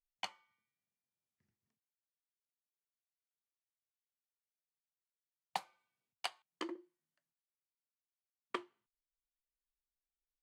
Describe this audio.
Wooden-Barrel One-Hit 5
Striking a wooden barrel with a thick wooden drum stick I have for large percussion.
Minimal EQ to remove useless frequencies below 80 hz, no boosting more than 2db, so very non destructive.
No compression added
No permissions needed but I'd love to hear what you used it in!
Transient, Wood, Stick, Hit, Wooden, Drum, Hollow, Field-Recording, Barrel, Wooden-Stick, Drums, Percussion